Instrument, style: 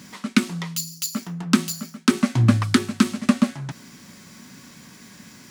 drum kit, funk